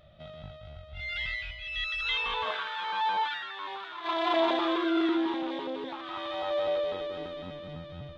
MOV. solo cuc
Wah-Wah guitar solo edited by Logic 6 with phasers, delays, distortion, flangers, noise filters and some chorus.
noise, electronic